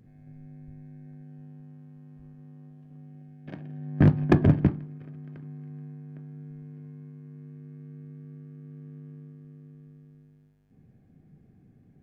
Plugging in
The improper technique of plugging a guitar in with the volumes already up and the amp switched on. This sample was generated with a Gibson SG and a VOX AC-30 amplifier. It was recorded using two microphones (a Shure SM-58 and an AKG), one positioned directly in front of the left speaker and the other in front of the right. A substantial amount of bleed was inevitable!
plugging-in, guitar